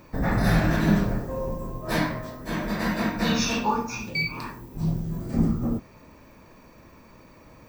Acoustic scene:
elevator